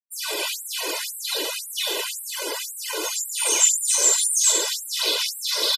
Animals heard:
Blackburnian Warbler, Ovenbird, Red-eyed Vireo